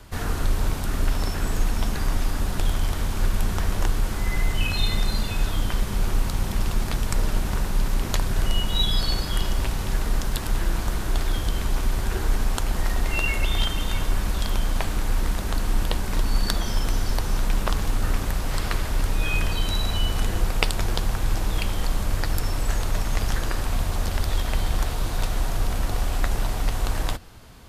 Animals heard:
Hermit Thrush, Red-winged Blackbird